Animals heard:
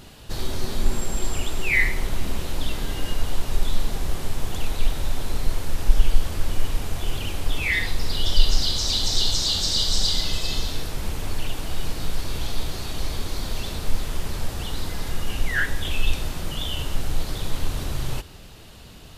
Cedar Waxwing, Ovenbird, Red-eyed Vireo, Scarlet Tanager, Veery, Wood Thrush